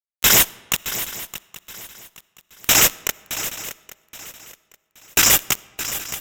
GUNMech M1 GARAND SLIDE PULL BACK MP
Field recording of an M1 Garand slide being pulled back. This sound was recorded at On Target in Kalamazoo, MI.
grand, gun, wwii, mechanism, slide